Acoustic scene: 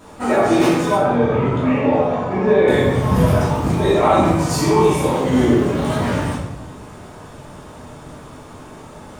crowded indoor